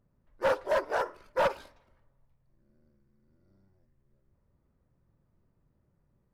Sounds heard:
bark, dog, domestic animals and pets, animal